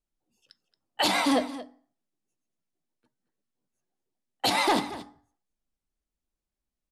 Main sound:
cough